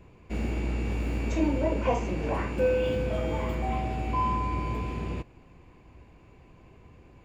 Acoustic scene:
subway